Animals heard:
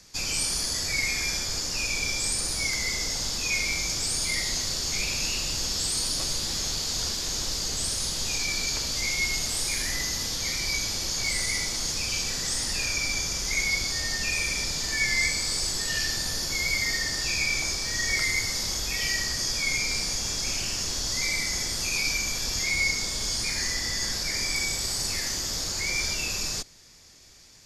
Amazonian Barred-Woodcreeper, Bartlett's Tinamou, Hauxwell's Thrush, unidentified bird